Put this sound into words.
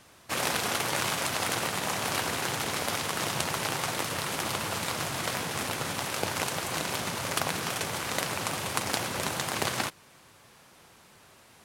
Trapped in the tent during some inclement weather. Lots of changes in rain intensity / drop size.
storm, water, rain, weather, camping